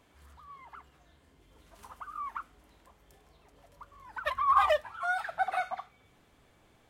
Turkeys, loud excited Shouting x3, otherwise quiet or normal, some Steps on Straw, distant Birds, Cuba, rural Area, distant Radio Music